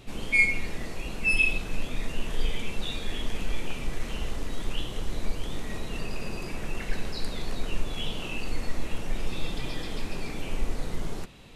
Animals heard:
Apapane, Iiwi